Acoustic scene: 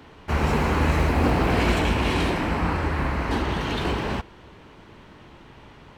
street